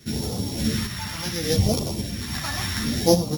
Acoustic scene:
street